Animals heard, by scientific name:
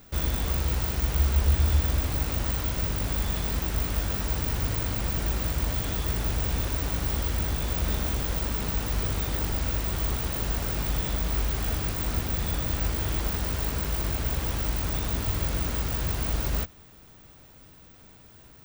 Leptophyes albovittata